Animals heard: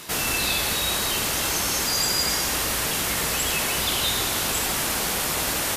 Black-throated Green Warbler, Hermit Thrush, Swainson's Thrush